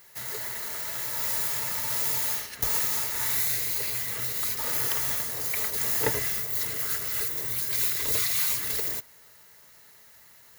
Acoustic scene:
kitchen